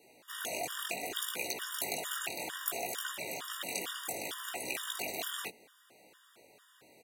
Murmuring, babbling, burbling and brawling brooks in the Black Forest, Germany.OKM binaurals with preamp into Marantz PMD 671.
brook, creek, flowing, forest, water